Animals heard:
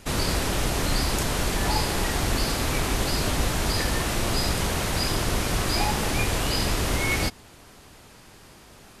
Yellow-backed Oriole